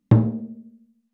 Clean Malaysian frame drum hits from my own collection.